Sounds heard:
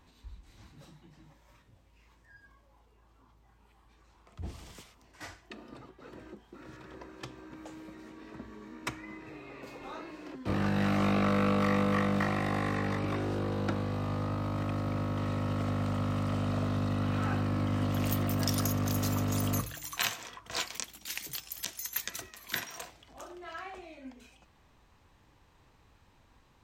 coffee machine, keychain